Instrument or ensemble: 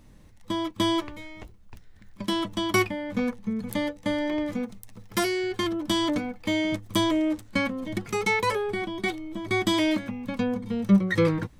acoustic guitar